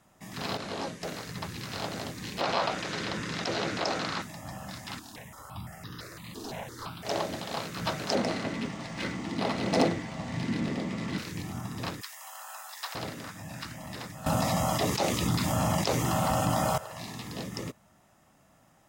Recording computer harddisk with noises from computer fan. Microphone: Behringer ECM8000 -> Preamp: RME OctaMic -> RME QS
DeNoised with Izotope DeNoiser & Audacity
computer, harddisk, mechanical